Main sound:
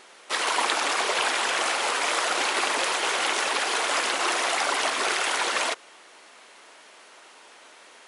stream or river